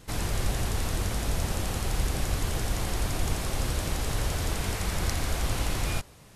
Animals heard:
unidentified bird